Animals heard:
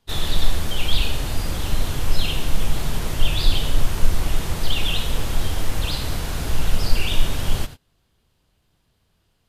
Hairy Woodpecker, Red-eyed Vireo